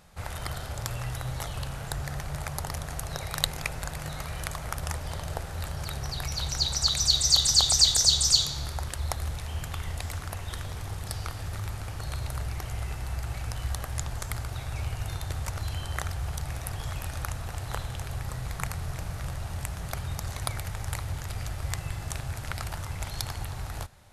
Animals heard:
Gray Catbird, Ovenbird